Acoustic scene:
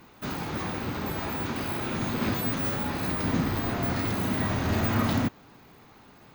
bus